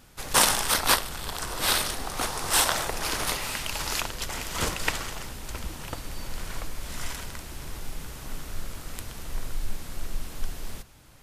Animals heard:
Black-throated Green Warbler